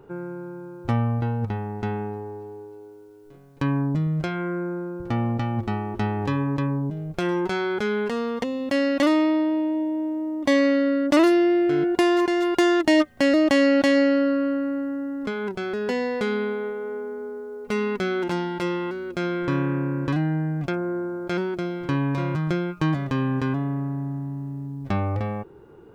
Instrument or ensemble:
acoustic guitar